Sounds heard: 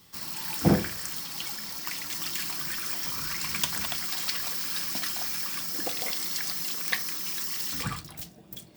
running water